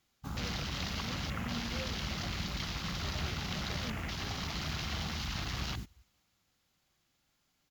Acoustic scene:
park